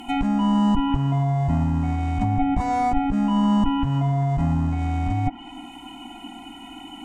gnidus - hyun91
I simply took guitar sample and edited it, then i added an interesting sound sample and made sweet melody with some plugins. The soft which i used is just FL studio. This sound is about 2010.